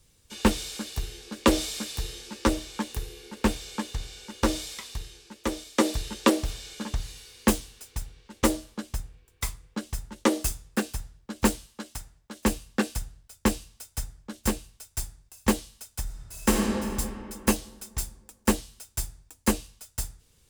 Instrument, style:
drum kit, rock